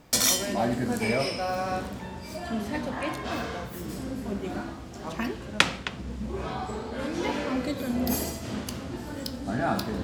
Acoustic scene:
restaurant